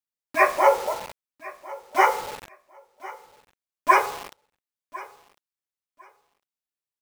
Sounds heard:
dog, domestic animals and pets, animal